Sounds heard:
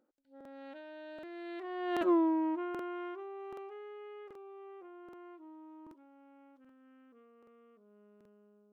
wind instrument and woodwind instrument, musical instrument, music